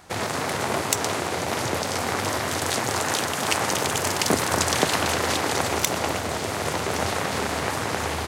20091216.coming.back
Squeaking door opens, then I walk under heavy rain. Mostly noise of drops falling on umbrella, clicks of a lighter. Shure WL183 capsules, Fel preamp, Olympus LS10 recorder. Registered during the filming of the documentary 'El caracol y el laberinto' (The Snail and the labyrinth), directed by Wilson Osorio for Minimal Films